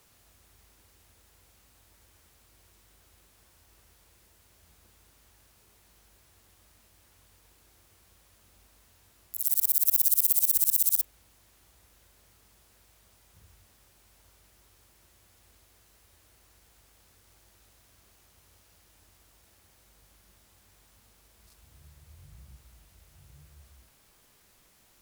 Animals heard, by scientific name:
Stenobothrus stigmaticus